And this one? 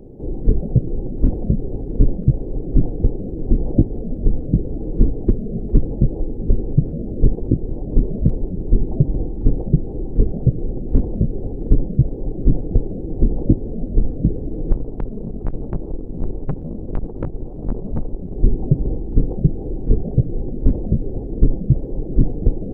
Heartbeat Mono 80 BPM
80bpm, heart, heartbeat, human, mono, processed, stethoscope